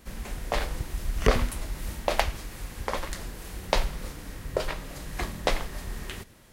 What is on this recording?
Walking On Wood Floor
walking on a hardwood floor
floor, wooden, hardwood, walking